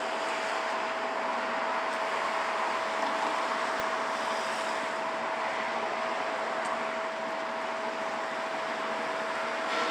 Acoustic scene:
street